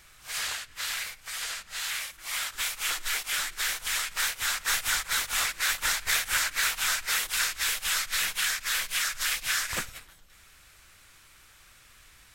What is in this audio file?
acceleration brush
housework, house, cleaning